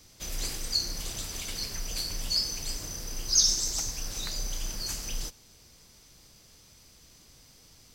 Forest. Quiet steps, birds and crickets // Metsä. Hiljaisia askelten ääniä, lintuja ja sirkkoja.
Paikka/place: Intia / India
Aika/date: 1982